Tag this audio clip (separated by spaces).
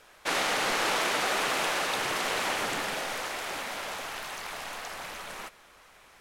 beach field-recording sea shore water waves